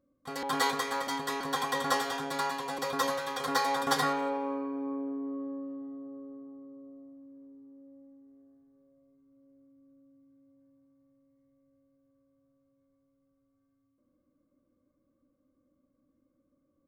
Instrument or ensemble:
dan tranh